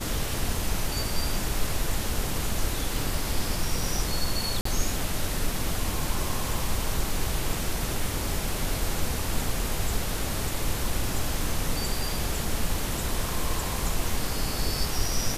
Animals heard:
Black-throated Green Warbler, Hairy Woodpecker